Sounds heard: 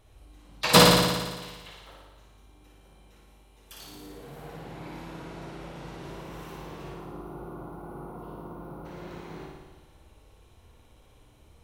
microwave